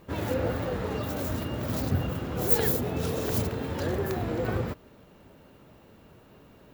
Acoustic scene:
residential area